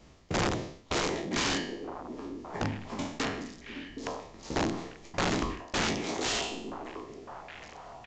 concrete 15b darkshoes shuffle
Shuffling on concrete: dark shoes. Recorded with a ZOOM H2 in a basement of a house, normalized with Audacity.
step, steps, footstep, footsteps